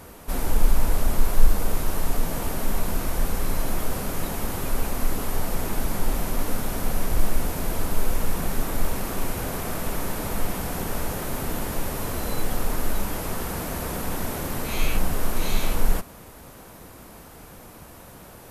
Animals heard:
Clark's Nutcracker, White-crowned Sparrow